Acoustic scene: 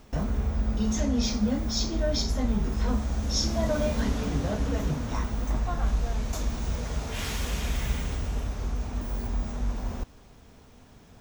bus